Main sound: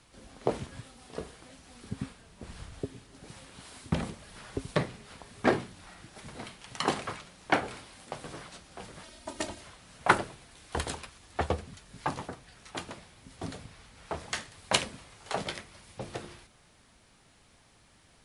footsteps